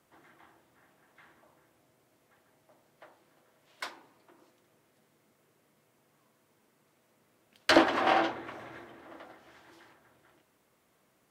Body Hit On Metal Fence 1
The sound of a body/a person slamming against a metal fence. Recorded outdoors.
body, crash, fence, hit, impact, metal, metallic, slam, thud, ting